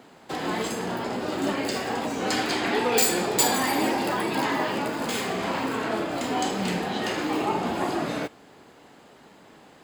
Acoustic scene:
restaurant